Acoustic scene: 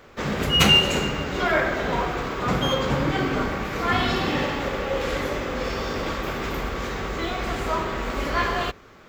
subway station